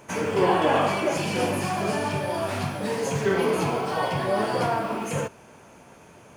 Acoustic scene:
crowded indoor